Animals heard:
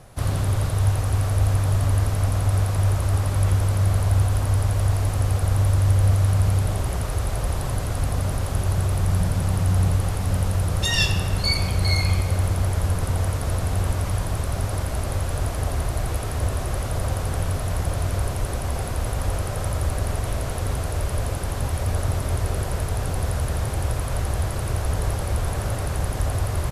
Blue Jay